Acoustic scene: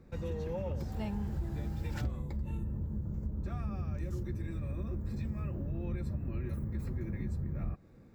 car